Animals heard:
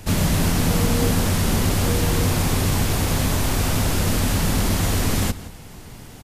Blackburnian Warbler, Mourning Dove